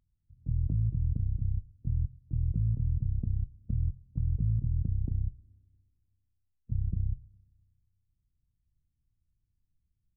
Spy Action Scene
Action, Fight, Sneak